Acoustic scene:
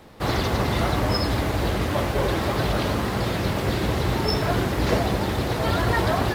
residential area